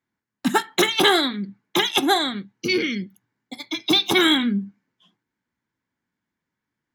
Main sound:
throat clearing